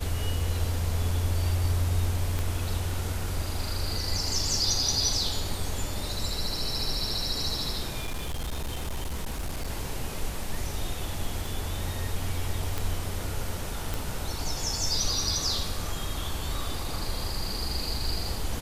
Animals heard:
Black-capped Chickadee, Blackburnian Warbler, Chestnut-sided Warbler, Eastern Wood pewee, Hermit Thrush, Pine Warbler